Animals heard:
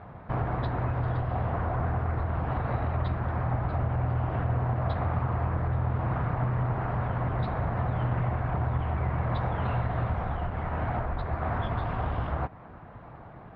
Northern Cardinal, Red-winged Blackbird